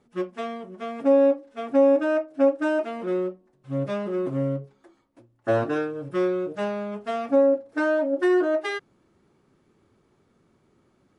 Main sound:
saxophone